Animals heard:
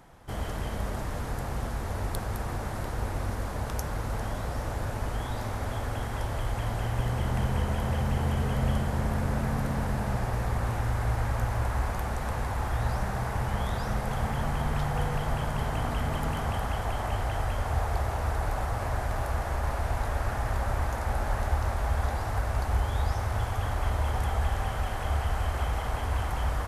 Northern Cardinal